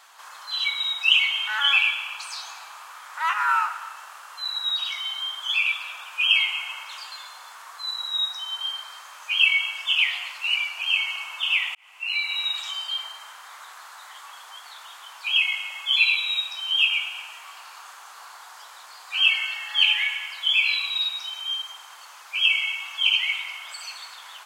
Birds recorded in Kitsilano, Vancouver
Used a nt4 to a sounddevices 722